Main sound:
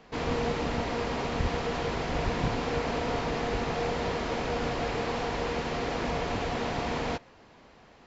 fan